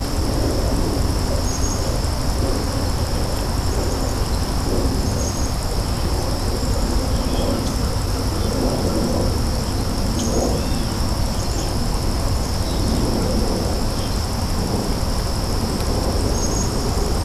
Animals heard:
Black-capped Chickadee